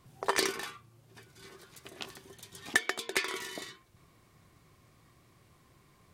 Rolling Can 12
Sounds made by rolling cans of various sizes and types along a concrete surface.